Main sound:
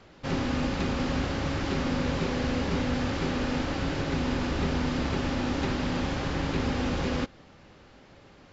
slide rail